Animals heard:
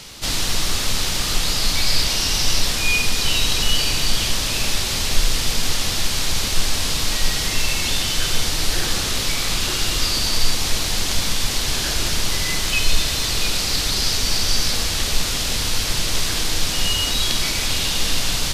Hermit Thrush, Northern Parula, Red-winged Blackbird, Scarlet Tanager